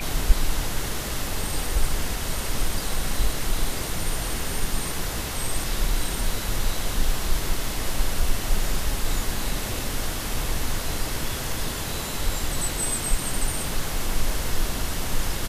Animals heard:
Golden-crowned Kinglet, Mountain Chickadee